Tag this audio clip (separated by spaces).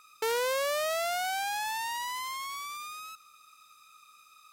greencouch wow language man murmur sfx scream weird cartoony sound-design funny talk vocal shock